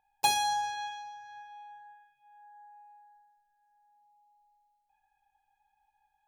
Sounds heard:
keyboard (musical), musical instrument, music